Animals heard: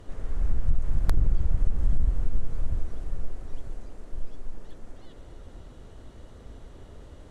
Hawaii Amakihi